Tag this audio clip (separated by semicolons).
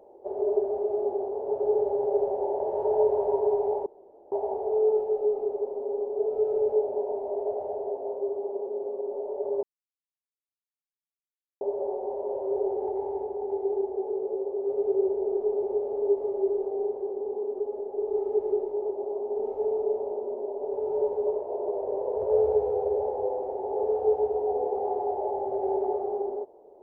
adventure; curse; Cursed; fairy; forest; game; game-sound; Ghost; gothic; magic; magical; magician; magnetic; priest; rpg; spark; sparks; spell; video-game; volt; wind; witch; wizard; wood; zapping